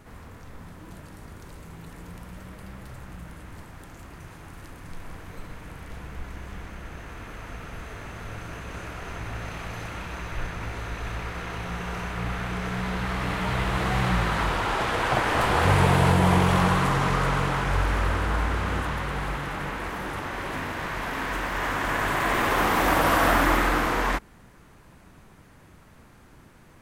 Recordered with Zoom H4n on an evening street of Swinoujscie town in Poland. 6pm.